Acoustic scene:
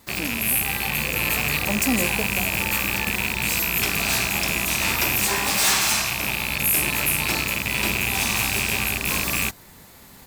restaurant